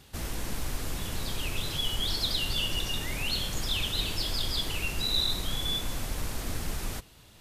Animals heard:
Purple Finch